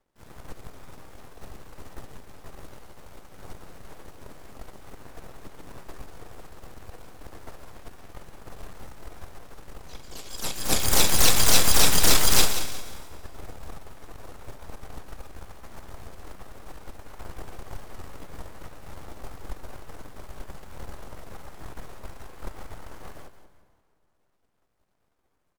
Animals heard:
Ovenbird